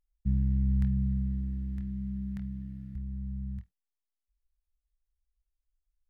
Sample05 (acid-B- 6)
Acid one-shot created by remixing the sounds of